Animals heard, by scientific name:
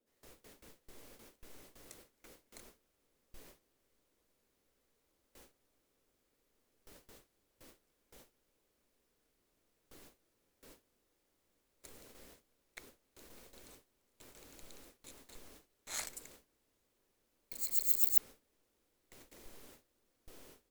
Parnassiana chelmos